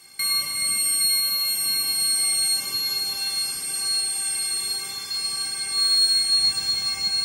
The sounds in this pack were made by creating a feedback loop of vst plugins in cubase. Basically, your just hearing the sounds of the pluggins themselves with no source sound at all... The machine speaks! All samples have been carefully crossfade looped in a sample editor. Just loop the entire sample in your sampler plug and you should be good to
go. Most of the samples in this pack lean towards more pad and drone like sounds. Enjoy!
ambient, atmosphere, drone, electronic, generative, loop, pad, processed